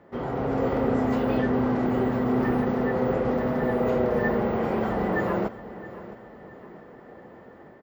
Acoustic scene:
bus